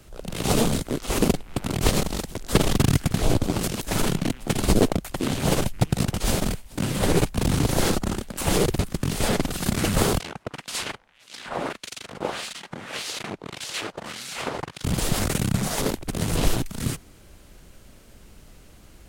fotsteg på hård snö 10
Footsteps in hard snow. Recorded with Zoom H4.
footsteps, snow